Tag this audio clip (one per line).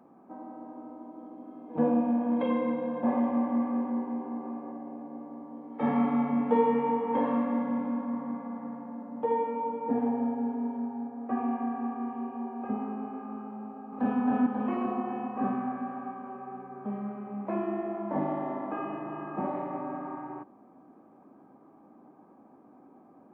spooky
detuned-piano
disturbing
piano
horror
eery
halloween-special
ghostly
processed
halloween
old
ghost
doom